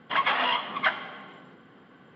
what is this
Metal door opening with a creepy, creaky sound.
mechanical, door, creak